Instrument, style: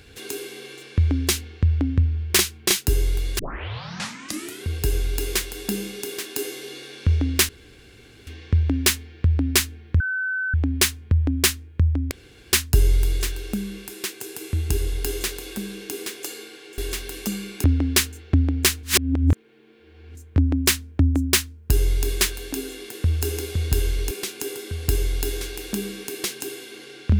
drum kit, latin